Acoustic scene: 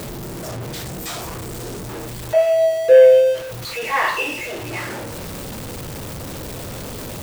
elevator